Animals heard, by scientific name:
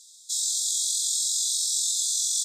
Neotibicen lyricen